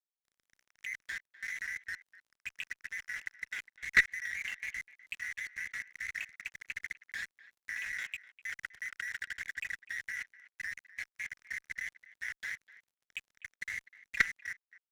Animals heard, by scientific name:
Boana bischoffi, Sphaenorhynchus surdus